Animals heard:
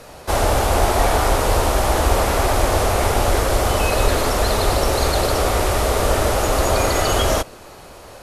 Common Yellowthroat, Song Sparrow